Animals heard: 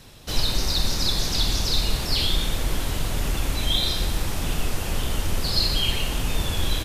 Blue Jay, Blue-headed Vireo, Ovenbird